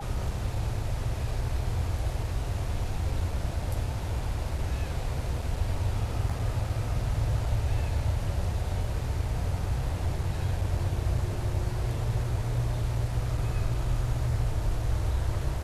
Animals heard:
Gray Catbird